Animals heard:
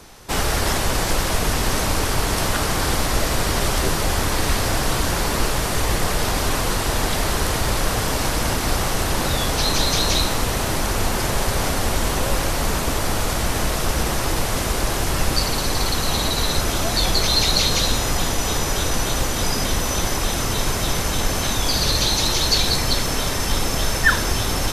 Black-tailed Oriole, Cinnamon Bracken-Warbler, Gray Apalis